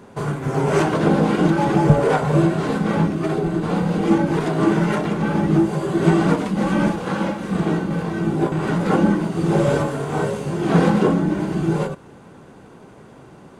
fire - memory #3 fires of Kuwait, oil wells burning .acoustic without overdubs or electronic processing.